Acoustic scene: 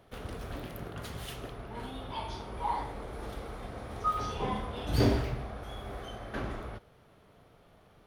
elevator